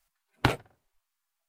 close-plastic-box
Closing a plastic box. Nothing more, nothing less